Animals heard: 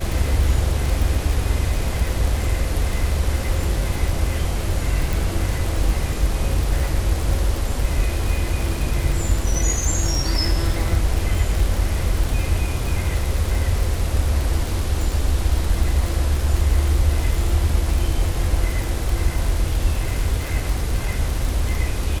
Brown Creeper, Tufted Titmouse, White-breasted Nuthatch